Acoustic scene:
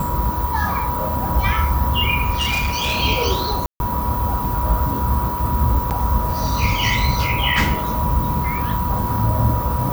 park